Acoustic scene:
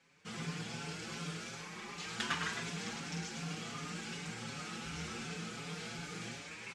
restroom